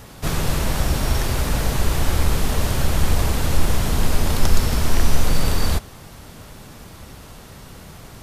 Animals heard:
Black-throated Green Warbler